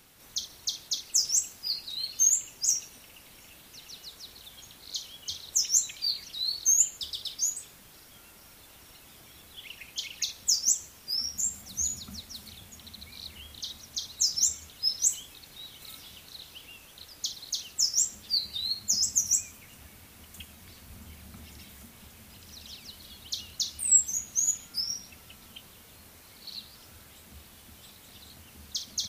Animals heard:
Amethyst Sunbird